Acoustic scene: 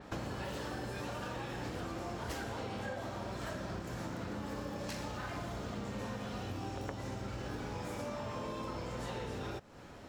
cafe